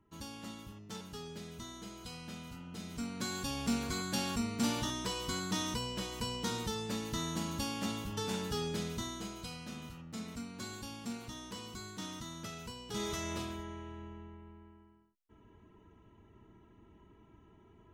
Virtual Steel String Acoustic Guitar VST: Steel Guitar Rag (Leon McAuliffe)
Audio Sample: Steel Guitar Rag (Leon McAuliffe) made with GuitarTempus testing the Virtual Steel String Acoustic Guitar
Virtual-Guitar, Nylon-String-Guitar-VST, Semi-Acoustic-Guitar, Steel-String-Guitar-VST, Twelve-Steel-String, MIDI-Guitar, Guitar-Synth, Guitar-Software